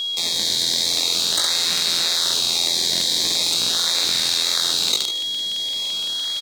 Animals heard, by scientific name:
Leptophyes punctatissima